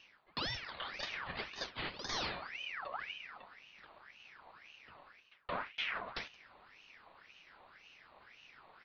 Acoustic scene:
kitchen